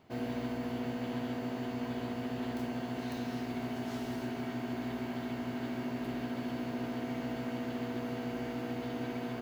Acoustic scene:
kitchen